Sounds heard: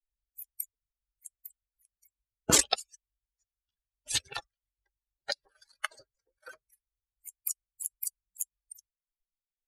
scissors, domestic sounds and home sounds